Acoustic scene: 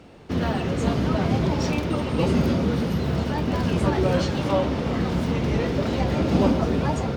subway